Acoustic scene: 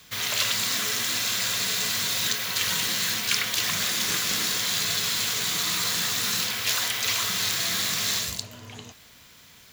restroom